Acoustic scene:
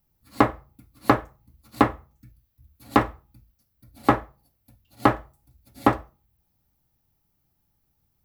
kitchen